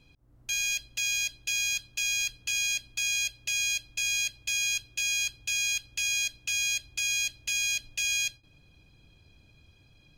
An Alarm Clock Sounding. Wake Up!